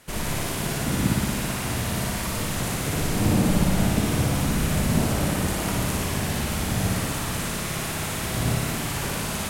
summer storm in switzerland 2018